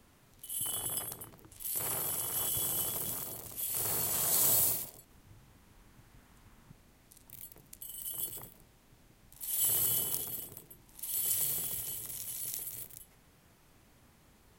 Pouring rice on a clay pot
Pouring heaps of rice on a ceramic pot.
adpp, bottle, ceramic, clay, cup, pottery, pour, rice, sand